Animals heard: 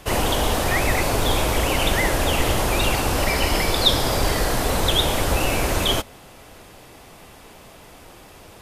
American Robin, Black-headed Grosbeak